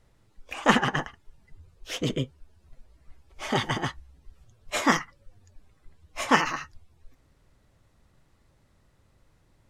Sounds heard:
laughter, human voice